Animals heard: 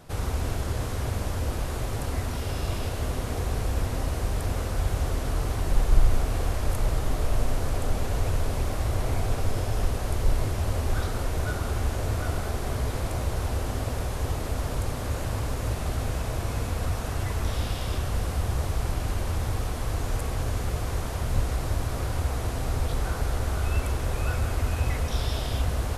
American Crow, Red-winged Blackbird, Tufted Titmouse